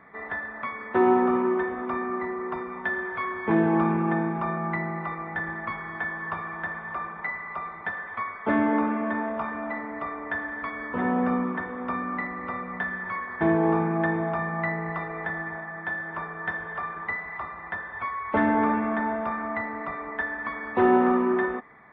A long piano loop I played on my Casio synth. This is a barely adjusted recording with a record-tapeish chorus already added in the synth.
Loop’s length is to compensate imperfect tempo.
193-bpm, loop